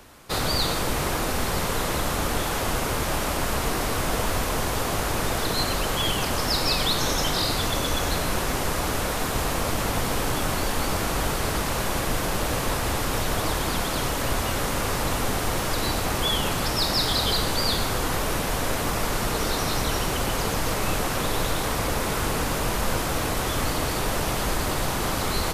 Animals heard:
Fox Sparrow